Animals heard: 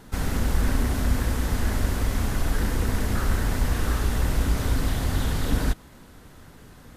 Ovenbird